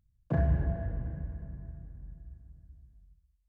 synthesizer percussion 13
synthesizer processed sample